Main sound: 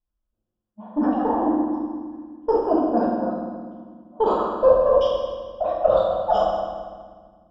laughter